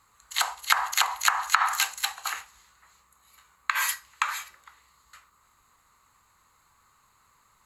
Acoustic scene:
kitchen